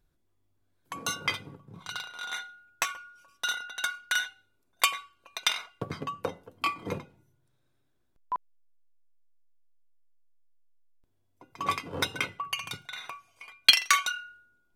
Glass Spirit bottles clanking
stereo, running, catering, field-recording, water